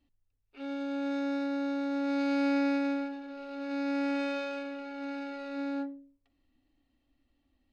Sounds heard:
bowed string instrument, musical instrument, music